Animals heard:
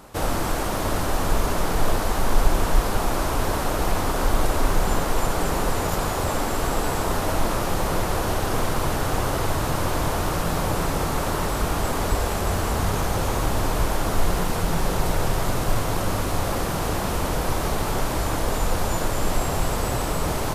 Golden-crowned Kinglet